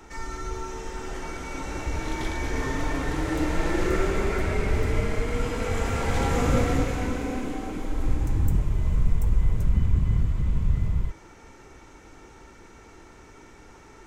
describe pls
Nightly Dutch Traffic - Train and Moped
A night on the streets in Dutch town Hilversum. Recorded in stereo with Rode NT4 + Zoom H4.